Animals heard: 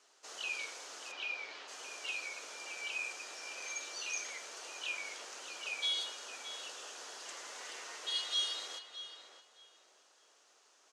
Spotted Morning-Thrush